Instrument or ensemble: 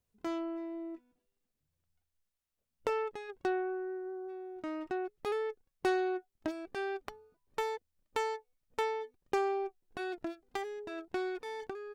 acoustic guitar